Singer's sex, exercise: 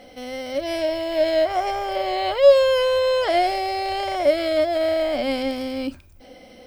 female, arpeggios